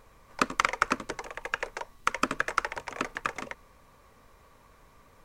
Keyboard Typing Sounds
Typing sounds from a LANE telecommunications 700 System keyboard. It uses ALPS SKCCBJ switches.
keyboard, keystroke, typing